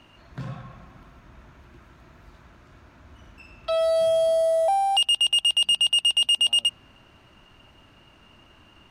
Onondaga County fire pager alerting for a call